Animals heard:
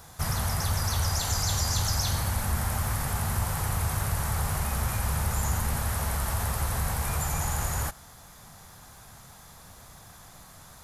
Black-capped Chickadee, Ovenbird, Tufted Titmouse